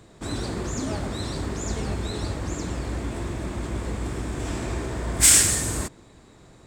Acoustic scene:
street